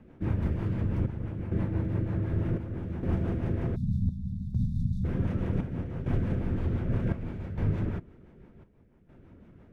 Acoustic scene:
bus